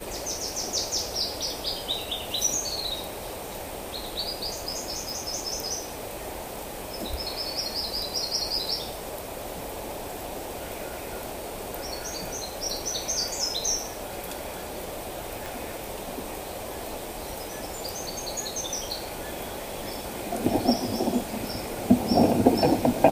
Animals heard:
Brown Woodland-Warbler, Cinnamon-chested Bee-eater